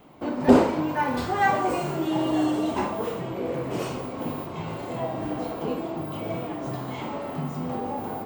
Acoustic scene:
cafe